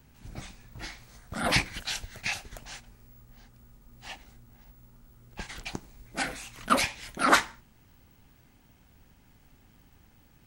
SonyECMDS70PWS shaggy
digital, microphone, electet, test, dog